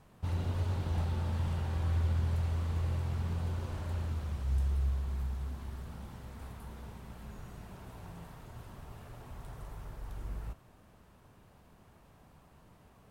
Out on the patio recording with a laptop and USB microphone. Garbage truck in the distant delicately collecting our refuse.
truck, outdoor, garbage, field-recording, atmosphere, trash, patio